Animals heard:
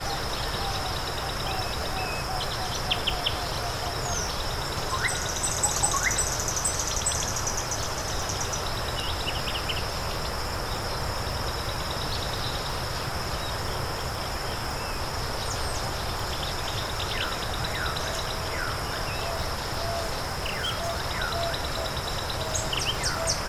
Collared Sunbird, Emerald-spotted Wood-Dove